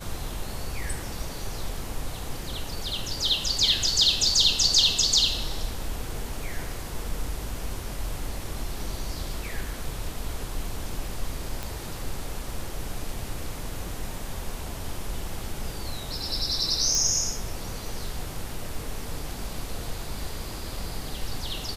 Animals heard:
Black-throated Blue Warbler, Chestnut-sided Warbler, Ovenbird, Pine Warbler, Veery